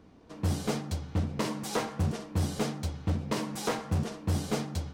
beat reconstruct with vst slicex (fl studio) and soundforge 7 for edition
beat, beats, bigbeat, break, breakbeat, breaks, drum, drum-loop, drumbeat, drumloop, drumloops, drums, loop, loops, snare